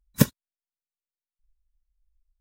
grass footstep hard 2
Footstep on grass recorded with Zoom Recorder